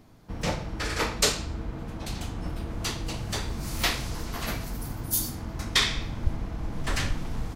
14 cremallera trajecte
that's a beautiful one, the cremallera of núria (a little train that climbs the Pyrenees mountains :
mainly train noises + radio talking + distant birds. there was only me and the driver inside the train.
ambiance, atmo, atmos, atmosphere, background, background-noise, boarding, bounce, clang, clatter, cremallera, electric, electrical, electric-train, express, field-recording, iron, junction, knock, local, locomotive, metal, noise, noises, passenger-train, pond, rail, rail-road, rail-way, railway